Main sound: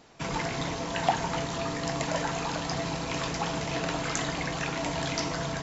pump